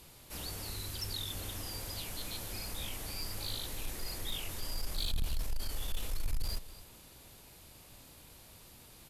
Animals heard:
Eurasian Skylark